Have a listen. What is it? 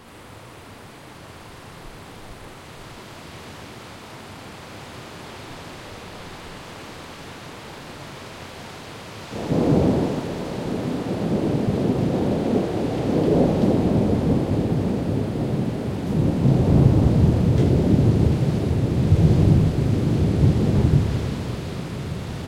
The sound of a distant thunderstorm. Please write in the comments where you used this sound. Thanks!
clouds, electricity, field-recording, lightning, nature, noise, phenomena, rain, rumble, sparks, storm, Thunder, thunderstorm, weather